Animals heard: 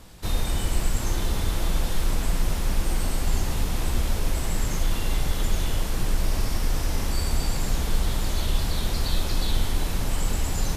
Black-capped Chickadee, Black-throated Green Warbler, Hermit Thrush, Ovenbird